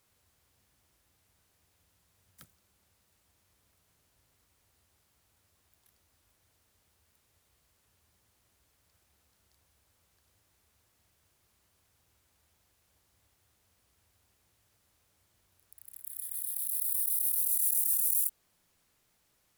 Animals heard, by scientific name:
Gomphocerippus rufus